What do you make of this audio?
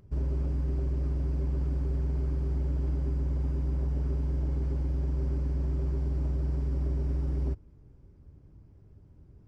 HOME WASHING MACHINE SPINDRYING
Washing Machine with a spin-drying washing program. Recorded with an AKG C214, Sound Devices 302 and an Olympus LS100.
dry, home, household, machine, washing